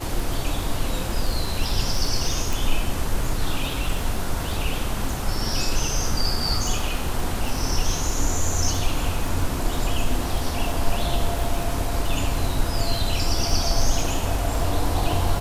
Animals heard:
Black-throated Blue Warbler, Black-throated Green Warbler, Northern Parula, Red-eyed Vireo